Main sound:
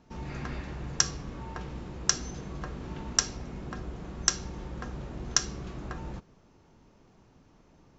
valve